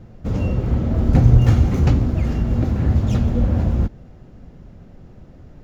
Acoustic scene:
subway station